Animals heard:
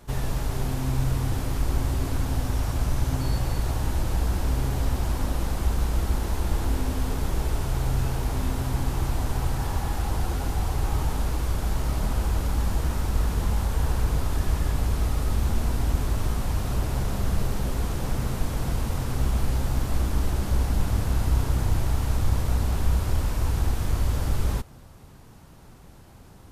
Black-throated Green Warbler